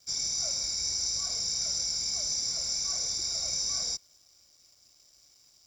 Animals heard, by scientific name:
Physalaemus cuvieri